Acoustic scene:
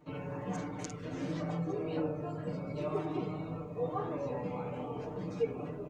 cafe